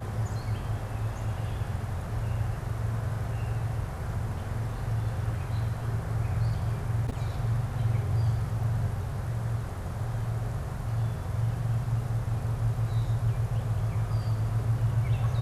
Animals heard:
Gray Catbird